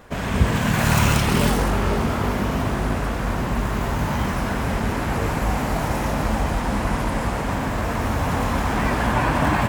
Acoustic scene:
street